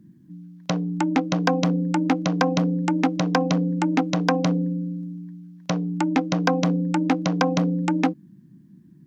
maadal-solution-jhyaaure
Maadal beats played at 96 bpm with the following sequence: dhing, silence, taang, taak, dhing, naa. 4 times repetitions in 32/16 time signature. It probably matches with Jhyaaure beats, by name.
maadal, Jhyaaure, beats